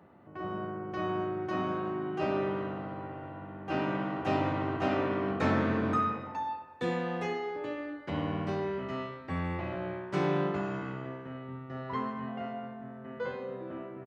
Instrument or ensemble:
solo piano